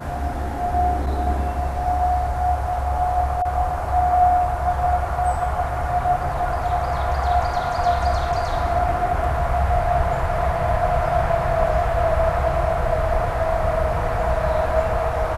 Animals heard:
Ovenbird, unidentified bird